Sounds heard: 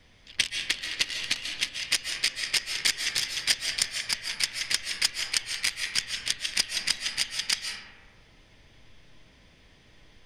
rattle